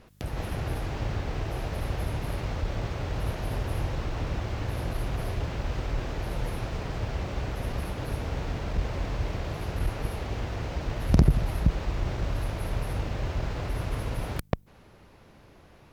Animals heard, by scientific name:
Tettigonia viridissima